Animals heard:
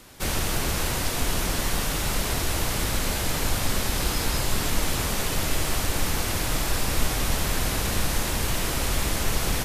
Common Raven, Yellow-rumped Warbler